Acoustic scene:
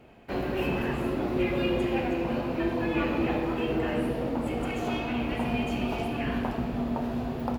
subway station